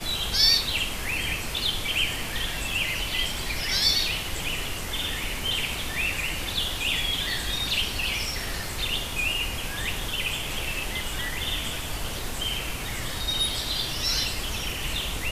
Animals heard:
American Robin, Hermit Thrush